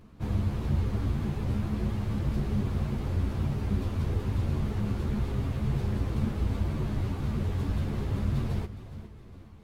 Roomtone Hallway upstairs Spinnerij Rear
Rear recording of surround room tone recording.
roomtone, sounddesign